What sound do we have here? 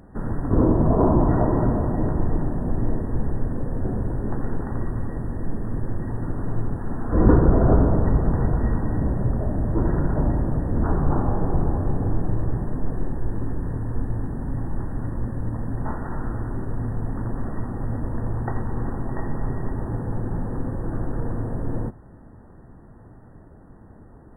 Abandoned Metro Tunnel 04
Abandoned Metro Tunnel
If you enjoyed the sound, please STAR, COMMENT, SPREAD THE WORD!🗣 It really helps!